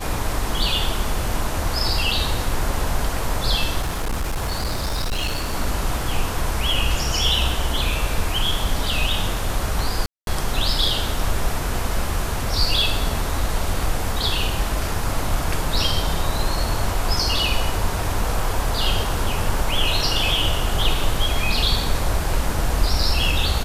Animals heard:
Eastern Wood pewee, Red-eyed Vireo, Scarlet Tanager